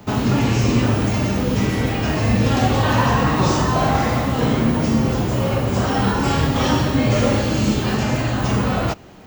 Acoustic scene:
crowded indoor